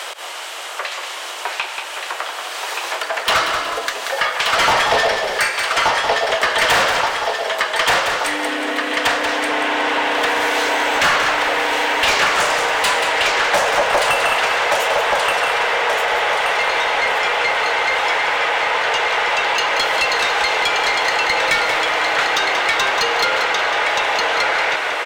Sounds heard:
footsteps, microwave, phone ringing, window open close